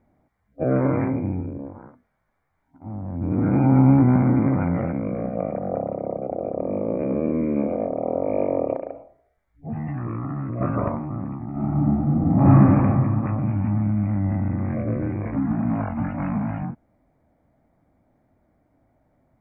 I Need to Eat Something...
Ooooooooooooooooooooooooooooooooooooooooooouuuuuuuuuuuuuuuuuuuuuuuuuuuuuuuggggggggggggggggggggghhhhhhh!!!!!!!!!!!!!!!!! Uggggggggggh! 260 whole hours without food, my grumbling stomach is very hungry and angry. Seriously, I need to eat something, but I decided to wait a while longer to eat.
grumbles, borborygmus, hungry, moan, starving, moaning, females, rumbles, borborygmi, starvation, belly, growling, recording, rumbling, grumbling, sound, roars, sounds, roaring, grumble, growls, soundeffect, growl, humans, tummy, moans, stomach, roar, rumble